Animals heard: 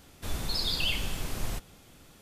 Eastern Wood pewee, Red-eyed Vireo